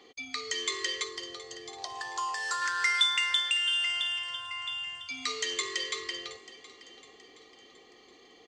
A simple alarm clock that sounds like one of your phone